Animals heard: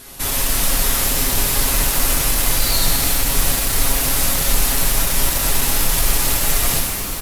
Hawaii Amakihi